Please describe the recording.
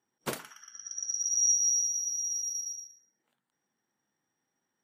A Blue Yeti microphone fed back through a laptop speaker. Microphone held real close to invoke feedback. Sample 1 of 3, normal (high) pitch. Note that this sample has a thump at the beginning to make it sound like the microphone was dropped.